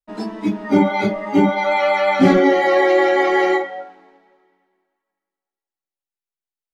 A sad jingle, that indicates you lost something, e.g. a game.
game-over, lost, sad, jingle